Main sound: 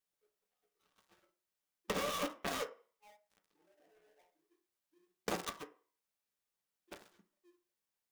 cough